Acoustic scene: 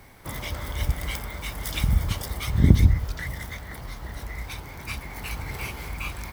residential area